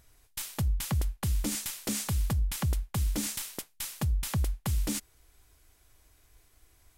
dubstep loop 140BPM 1
140, loop, kick, dubstep, BPM, snare, hat, hi